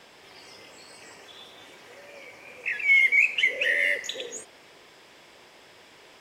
Soundscape Featuring Blackbird
A blackbird recorded at Phyllis Currie Nature Reserve in Essex, UK. There are many birds in the background, including chiffchaff, wren, Indian peafowl (peacock), woodpigeon, blackcap, with pheasant and magpie making brief appearances.
Recorded with Sennheiser K6/ME66 attached to a Zoom H5. No noise reduction. The only editing was to cut aircraft noise. This was done with Audacity.
nature, birds, blackbird, ambient, birdsong, soundscape, field-recording